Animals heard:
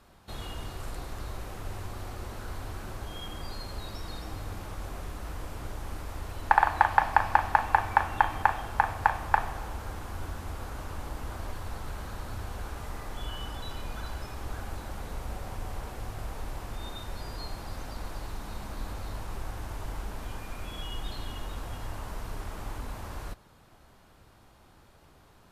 Hermit Thrush, Ovenbird, Pine Warbler, Yellow-bellied Sapsucker